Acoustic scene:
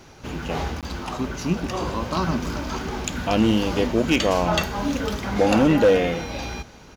restaurant